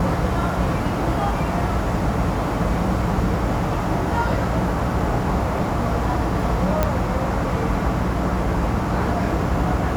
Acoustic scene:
subway station